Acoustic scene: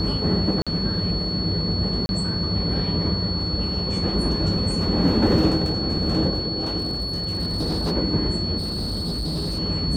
subway